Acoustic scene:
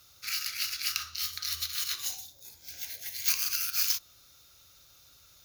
restroom